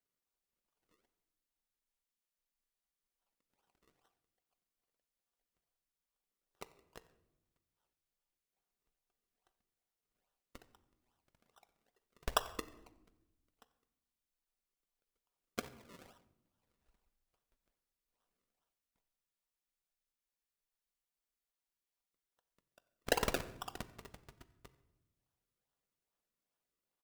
Squeezing slimey, pitched down, quiet studio recording.